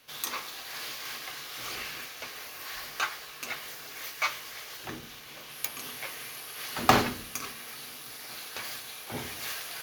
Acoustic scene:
kitchen